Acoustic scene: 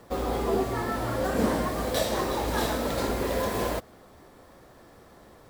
restaurant